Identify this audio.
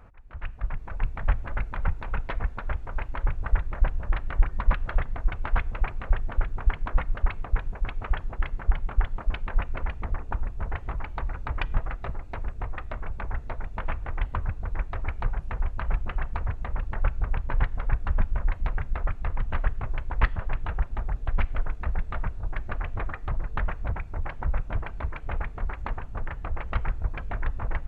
Shaking of plastic sheet film. Recorded using mono microphone and ensemble. No post processing